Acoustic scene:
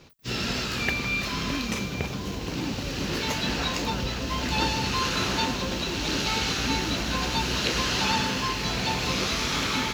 park